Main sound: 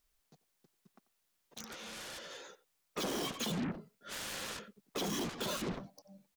cough